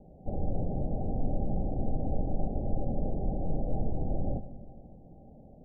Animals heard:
Blackburnian Warbler, Hermit Thrush, Red-eyed Vireo, Scarlet Tanager